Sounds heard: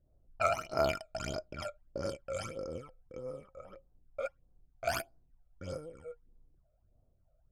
burping and eructation